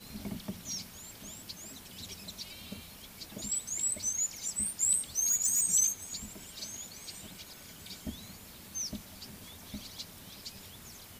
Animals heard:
Red-cheeked Cordonbleu